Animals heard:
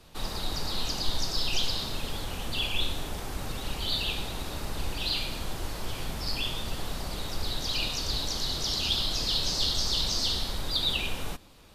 Ovenbird, Red-eyed Vireo